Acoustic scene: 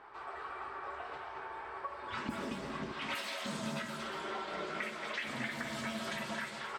restroom